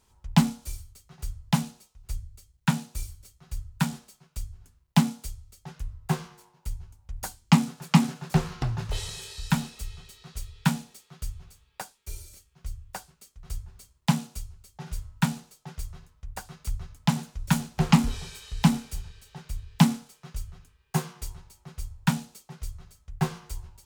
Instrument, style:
drum kit, rock